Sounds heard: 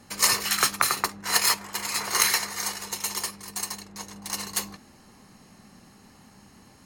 cutlery dishes, microwave